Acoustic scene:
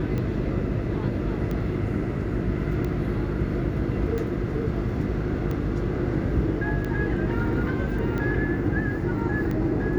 subway